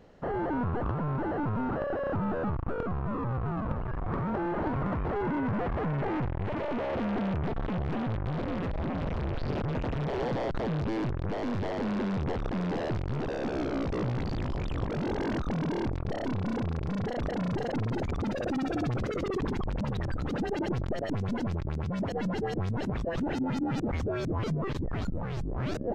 This is noise generated by 20 different LFOs on a single oscillator. Some are very high frequency , some are low. The overall sound sort of sounds like ring modulation and can be used as some crazy sci-fi background noise.
am, analog, harsh, noise, random, sci-fi